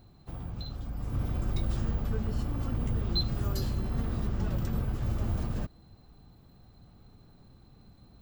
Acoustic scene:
bus